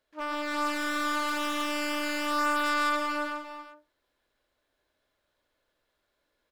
Part of the Good-sounds dataset of monophonic instrumental sounds.
sample, trumpet, single-note